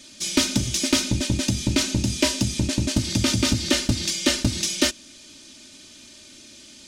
A breakbeat with a ragga drum pattern. 162bpm. programed using Reason 3.0 and Cut using Recycle 2.1.